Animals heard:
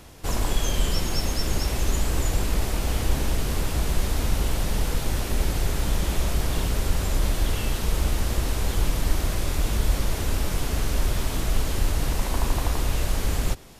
Black-and-white Warbler, Black-capped Chickadee, Blue Jay, Downy Woodpecker